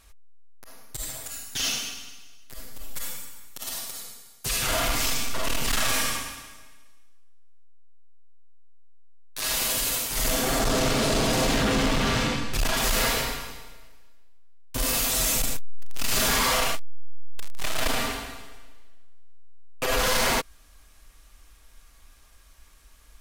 Hi-end brutal noise glitch. Take care of your ears and speakers.
rage, noise-dub, brutal, crush, anger, glitch, noise, dub